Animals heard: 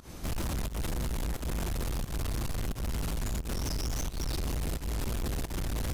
Brown Creeper